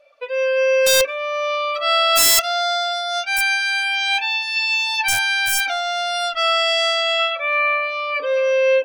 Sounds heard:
bowed string instrument, musical instrument, music